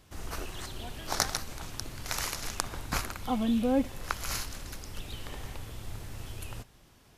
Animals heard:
Red-eyed Vireo